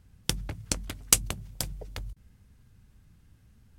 O som representa uma pessoa socando outra, e foi gravado com um microfone Condensador AKG C414
4maudio17, violence